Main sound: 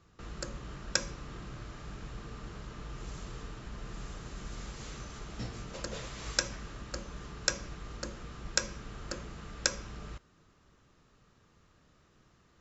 valve